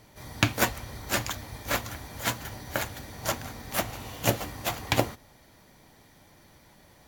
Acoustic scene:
kitchen